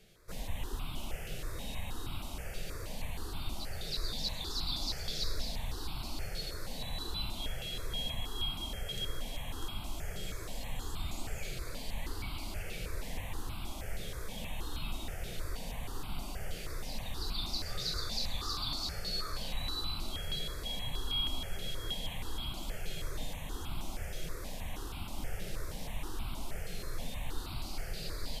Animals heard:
American Crow, Black-and-white Warbler, Black-capped Chickadee, Ovenbird, Pine Warbler, Rose-breasted Grosbeak, Veery, White-throated Sparrow